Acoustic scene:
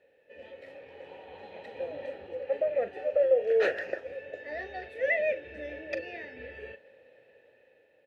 park